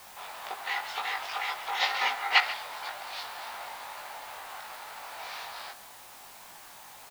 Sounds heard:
writing, domestic sounds and home sounds